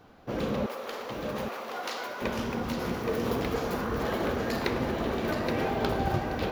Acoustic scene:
subway station